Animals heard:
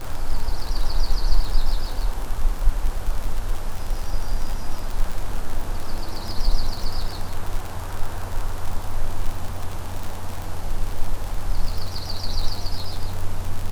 Yellow-rumped Warbler